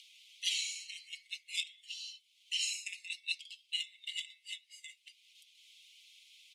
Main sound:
laughter